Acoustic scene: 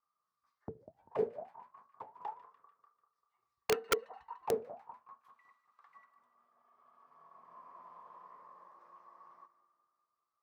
kitchen